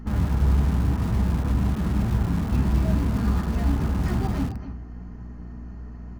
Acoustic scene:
car